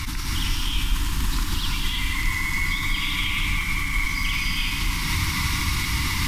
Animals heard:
Pileated Woodpecker, Pine Warbler, Red-eyed Vireo